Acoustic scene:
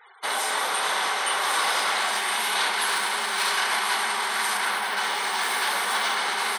subway